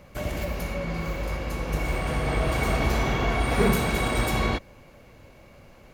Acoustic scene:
subway station